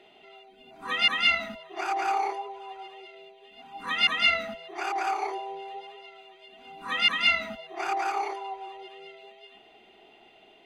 ringtone trippy cats
Trippy cats ringtone sound made from my 4 cat's meows.
trippy, cats